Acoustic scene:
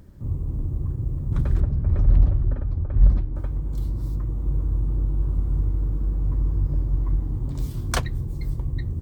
car